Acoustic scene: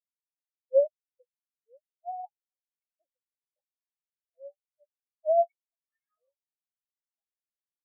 subway station